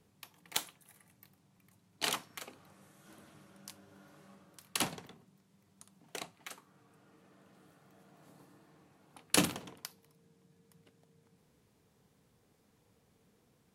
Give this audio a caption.
uPVC Door Opening And Closing
The sound of a upvc front door opening and closing. More of a slam as I let go of the door to shut it.
shut, slam, open, slamming, front, closing, upvc, doors, close, door, plastic, opening